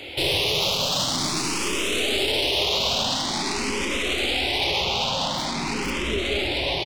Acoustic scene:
street